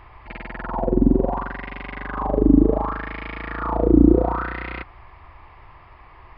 Bass Wah Loop Deep Low Pulse